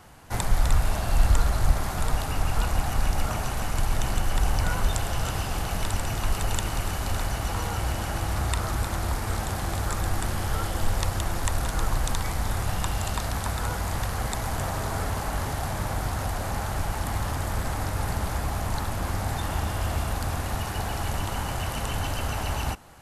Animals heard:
Northern Flicker, Red-winged Blackbird